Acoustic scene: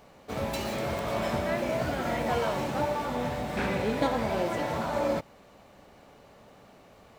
restaurant